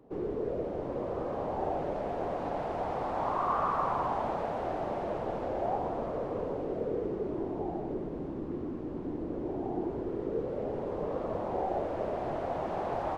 Wind (Artificial)
Artificial wind created with Audacity.
noisy-wind, wind, wind-noise